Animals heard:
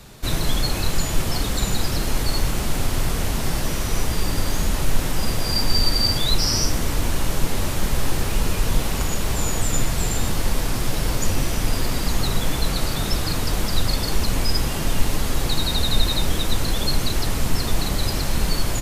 Black-throated Green Warbler, Golden-crowned Kinglet, Swainson's Thrush, Winter Wren